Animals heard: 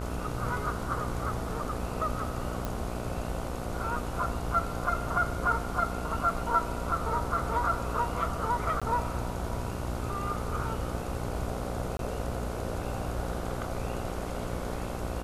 Canada Goose